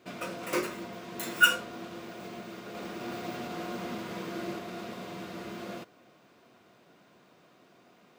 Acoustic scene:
kitchen